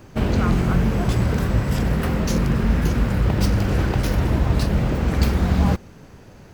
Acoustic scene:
street